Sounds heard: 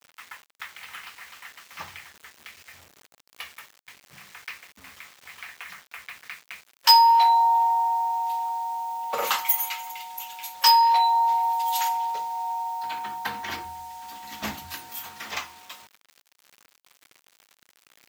bell ringing, door open close, keyboard typing, keychain